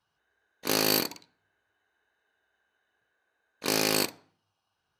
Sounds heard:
tools